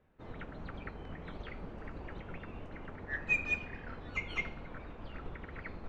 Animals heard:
Iiwi, Omao